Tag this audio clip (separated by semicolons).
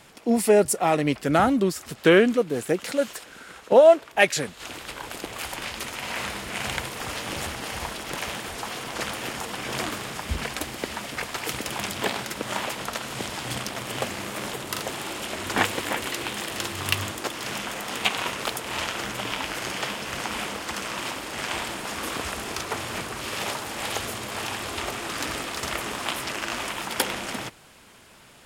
pedaling; bike; fieldrecording; MS